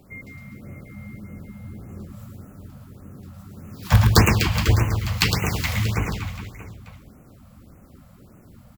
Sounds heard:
keyboard typing, phone ringing